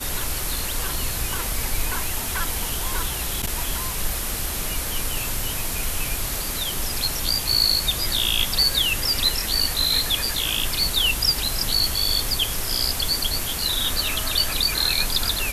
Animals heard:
Erckel's Francolin, Eurasian Skylark